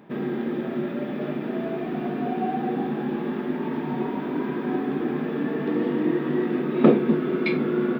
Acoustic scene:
subway